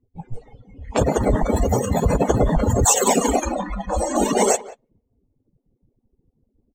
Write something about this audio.
I spoke the word "hallucination" into a microphone, and applied a large amount of processing to it, mostly echo and flanging effects.
distortion, echo, flanging, noise